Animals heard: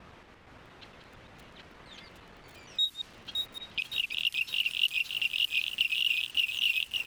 Pygmy Batis, Rufous Chatterer, Yellow-breasted Apalis